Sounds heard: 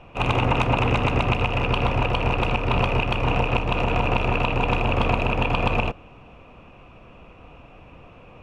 mechanisms